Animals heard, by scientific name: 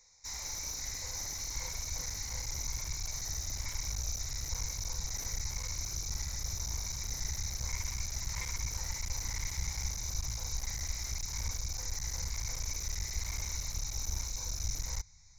Boana albopunctata, Boana lundii, Physalaemus cuvieri